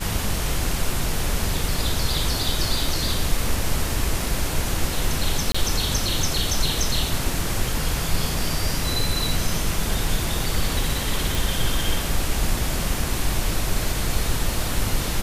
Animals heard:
Black-throated Green Warbler, Hairy Woodpecker, Ovenbird